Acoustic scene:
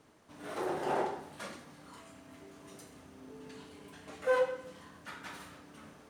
restaurant